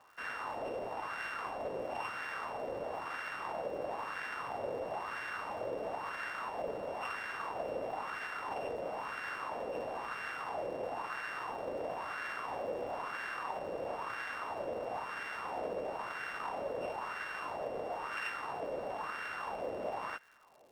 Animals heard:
Dusky Flycatcher, Ruby-crowned Kinglet